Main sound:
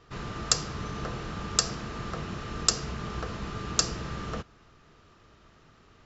valve